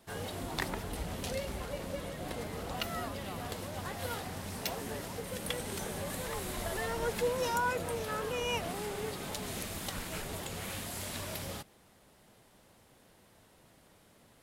Ski resort-main kids gathering area 2
A field recording of the main gathering area of a french Alps ski resort. Peolpe chatting, people walking on snow, french language, kids, winter sports atmosphere. Recorded with a zoom H2 in X/Y stereo mode.
crowd, ski, field-recording, snow, zoom-h2, mountain, Alps, french-language, winter-sports, French-Alps, Ski-resort, kids, winter